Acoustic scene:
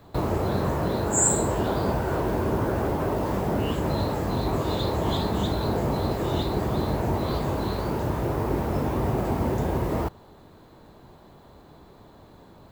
park